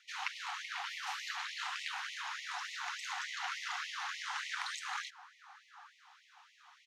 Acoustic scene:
residential area